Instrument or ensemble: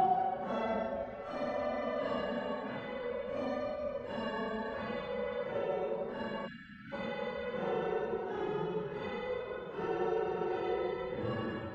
solo piano